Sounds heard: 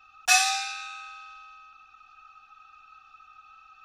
gong, percussion, musical instrument, music